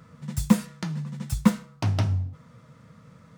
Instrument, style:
drum kit, funk